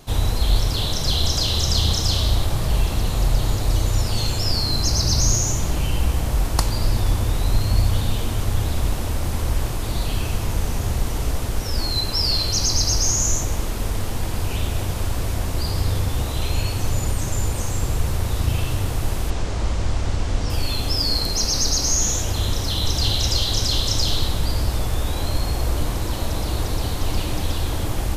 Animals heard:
Black-throated Blue Warbler, Blackburnian Warbler, Eastern Wood pewee, Ovenbird, Red-eyed Vireo